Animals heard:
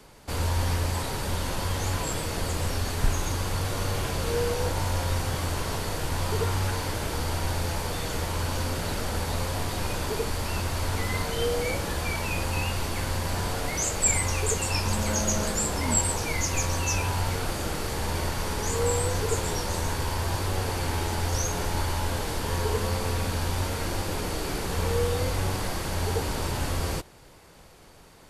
Andean Motmot, Chestnut-capped Brushfinch, White-tipped Dove